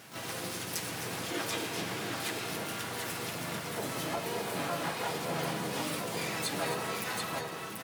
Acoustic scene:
crowded indoor